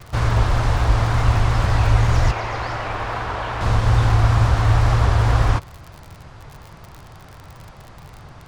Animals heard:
Yellow Warbler